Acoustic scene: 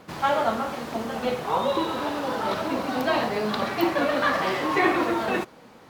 park